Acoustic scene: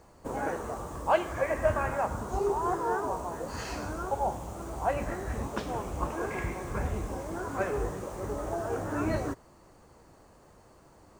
park